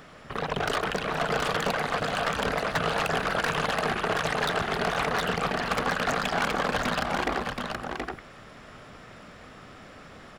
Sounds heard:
sink (filling or washing), domestic sounds and home sounds